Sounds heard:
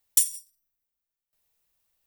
tambourine, percussion, musical instrument, music